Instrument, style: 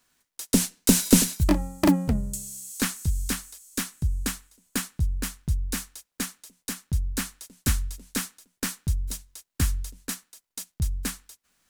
drum kit, neworleans